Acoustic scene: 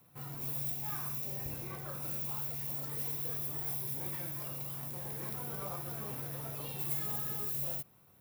restaurant